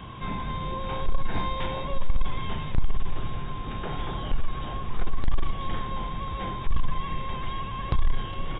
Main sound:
mosquito